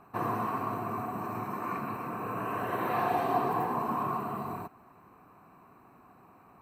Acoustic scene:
street